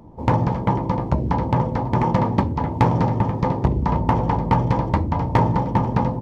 beat variations, three drums, own designs
drum, experimental, prototypes